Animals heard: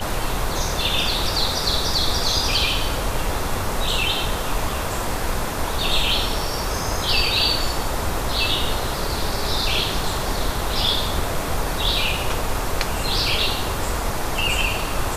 Black-throated Blue Warbler, Black-throated Green Warbler, Ovenbird, Red-eyed Vireo